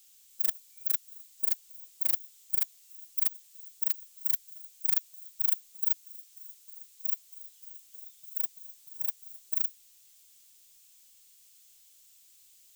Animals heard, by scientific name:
Platycleis albopunctata